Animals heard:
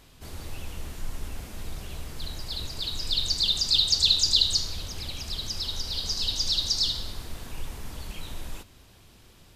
Ovenbird, Red-eyed Vireo